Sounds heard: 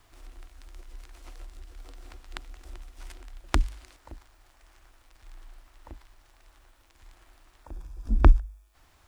crackle